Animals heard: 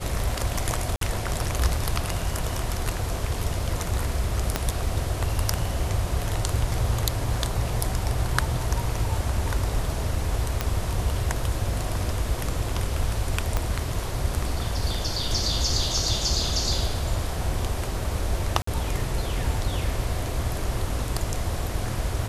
Northern Cardinal, Ovenbird